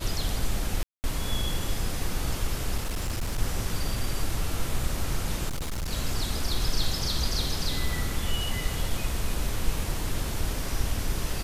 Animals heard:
Black-capped Chickadee, Black-throated Green Warbler, Hermit Thrush, Ovenbird